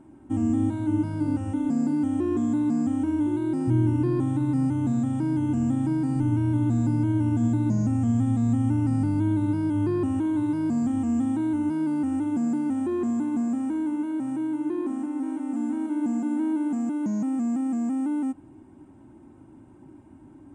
8bit mix
A short mix of original 8-bit and my voice for bass, this could be used in another mix or to be used as Inspirational music or credits.